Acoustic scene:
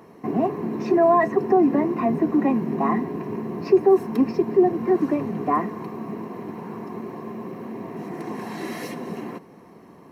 car